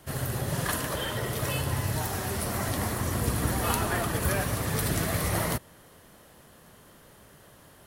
AMB Giza street-7-DEC-2019-01
Giza market, vendors talking and motorbikes passing by.